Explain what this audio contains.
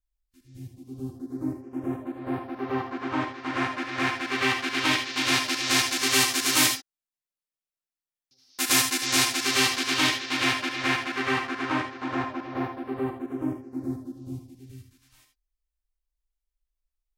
A trumpet trance loop, combine 3 OSC and Fuzz Generator.Added re verb, Hall, Overdrive, Equalizer and different filter.First Sound is fading in.The second sound is fading out, using a simple filter.created with FL-Studio 6